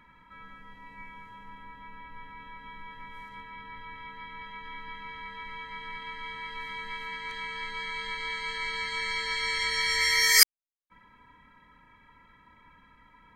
Bell 1 reverse
6.5" Light Bell Cymbal recorded with RODE NT1-A to M-audio FastTrack Ultra 8R Reversed in Reason 6.5 DAW.
Bell, Reverse, 65, Cymbal